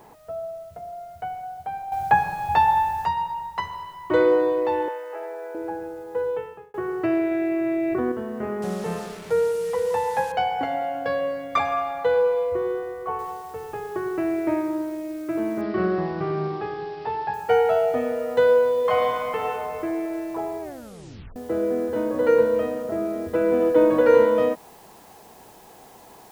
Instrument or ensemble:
solo piano